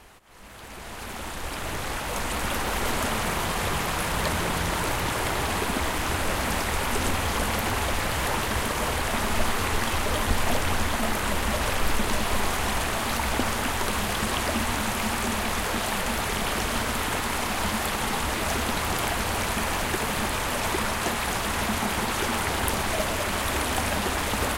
0285 Cheonggye stream 3
Water from Cheonggyecheon stream.
20120608